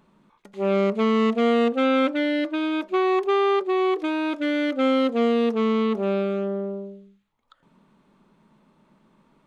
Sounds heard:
wind instrument and woodwind instrument, musical instrument, music